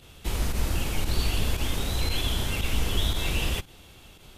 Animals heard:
Eastern Wood pewee, Red-breasted Nuthatch, Red-eyed Vireo, Scarlet Tanager